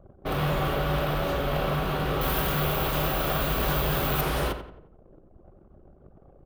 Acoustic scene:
elevator